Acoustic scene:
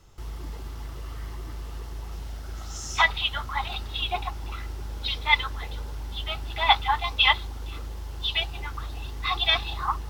car